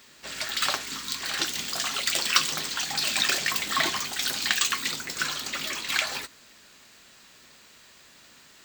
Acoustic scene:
kitchen